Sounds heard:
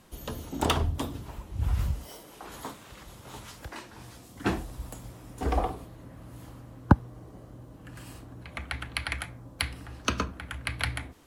footsteps, keyboard typing, window open close